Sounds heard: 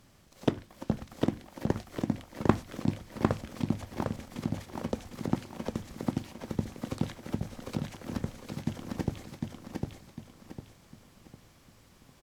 run